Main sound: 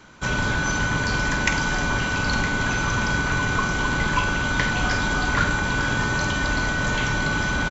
pump